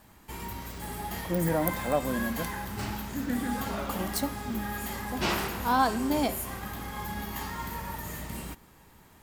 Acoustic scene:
restaurant